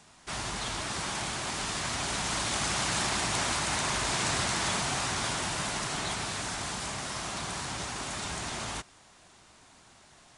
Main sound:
wind